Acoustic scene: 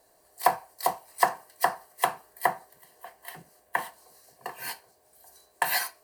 kitchen